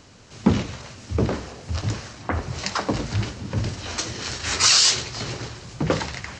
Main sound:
footsteps